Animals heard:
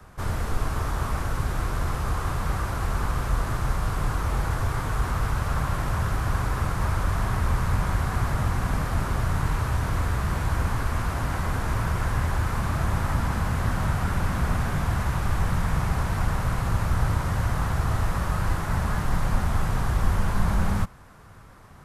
Canada Goose